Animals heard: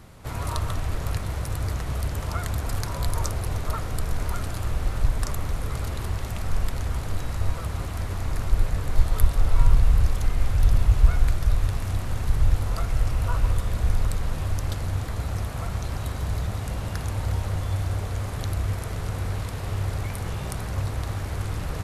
Canada Goose